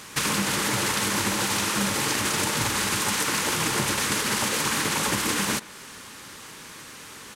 water cascading out of retreating Solheimajokull glacier, Southern Iceland. Shure WL183, FEL preamp, Edirol R09 recorder
climate-change, field-recording, flickr, glacier, global-warming, iceland, nature, water, waterfall